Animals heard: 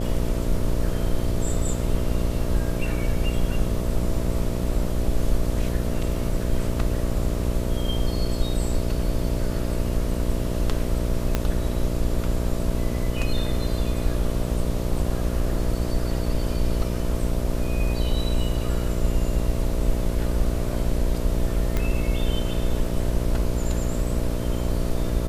Dark-eyed Junco, Golden-crowned Kinglet, Hermit Thrush